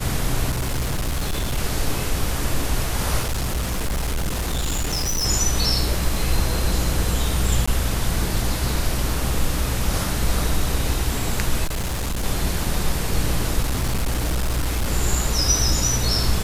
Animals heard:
Blackburnian Warbler, Brown Creeper, Yellow-rumped Warbler